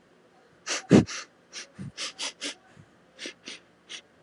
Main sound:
sniff